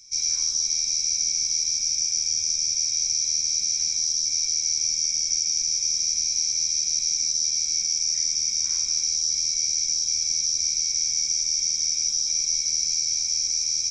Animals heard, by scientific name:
Boana albopunctata